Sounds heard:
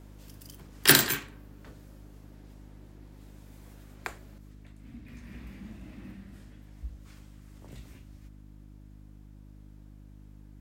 keychain